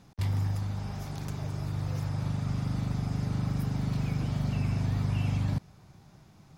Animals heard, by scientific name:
Neotibicen pruinosus